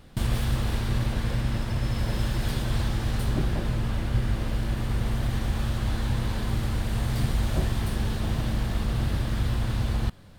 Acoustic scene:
bus